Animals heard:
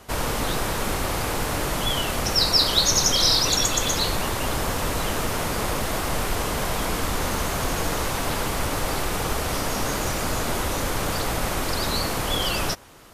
Dusky Flycatcher, Fox Sparrow